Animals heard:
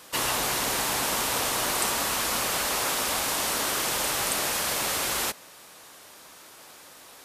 Steller's Jay